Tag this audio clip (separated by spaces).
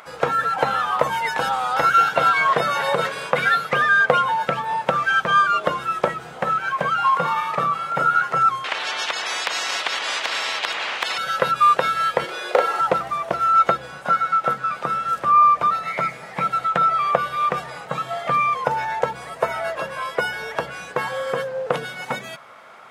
ambiance ambience ambient atmo atmosphere background-sound chanting ecuador field-recording idigenas indian-ceremony indians jungle latin-amerik latin-amerika Mike-Woloszyn people percusion quito soundscape south-america south-amerika street-atmo sur-america Tunk volklore volk-musik Woloszy Woloszyn-Mike